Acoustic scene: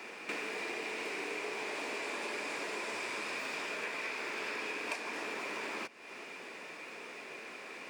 street